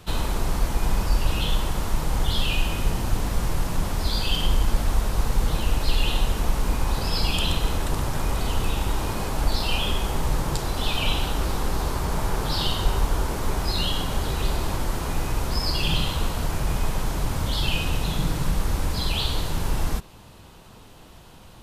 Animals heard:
Red-breasted Nuthatch, Red-eyed Vireo